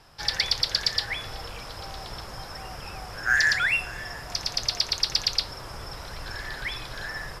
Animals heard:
Slate-colored Boubou